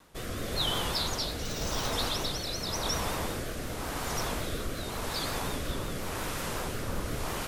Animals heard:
Dusky Flycatcher, Fox Sparrow, MacGillivray's Warbler, Mountain Chickadee